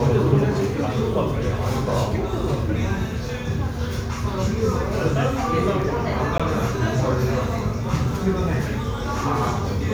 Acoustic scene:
crowded indoor